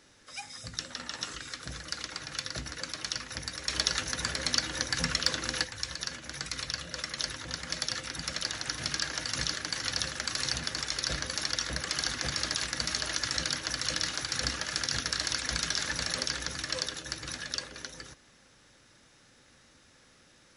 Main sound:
sewing machine